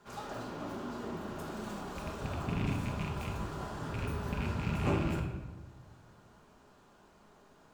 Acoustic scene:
subway